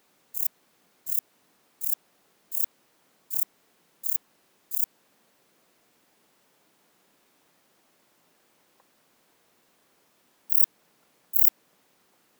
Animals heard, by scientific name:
Pterolepis spoliata